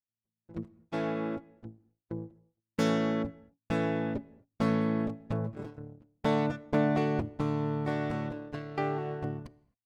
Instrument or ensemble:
acoustic guitar